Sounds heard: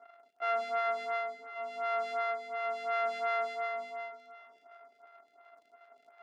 trumpet, brass instrument, musical instrument, music